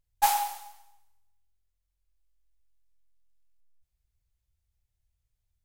Tonic FX Shaker
This is an electronic shaker like effect sample. It was created using the electronic VST instrument Micro Tonic from Sonic Charge. Ideal for constructing electronic drumloops...